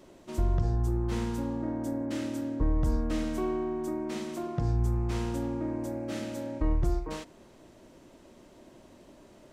A beat with drum and bass
Check it out!